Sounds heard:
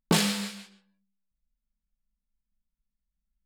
snare drum, drum, percussion, musical instrument, music